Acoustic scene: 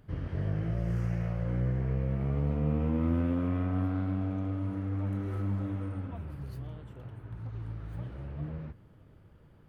street